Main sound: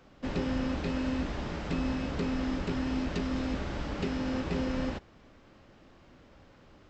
slide rail